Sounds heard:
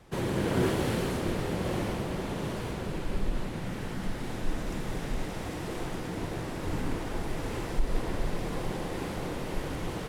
waves and surf, ocean, water